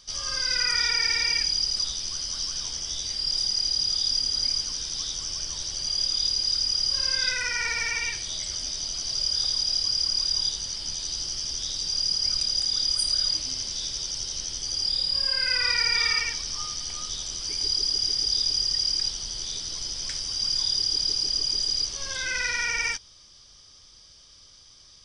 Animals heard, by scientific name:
Physalaemus albonotatus